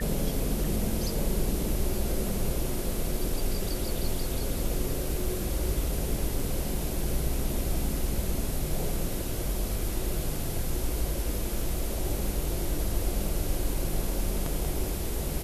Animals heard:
Hawaii Amakihi